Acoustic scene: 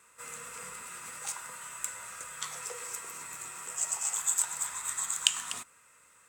restroom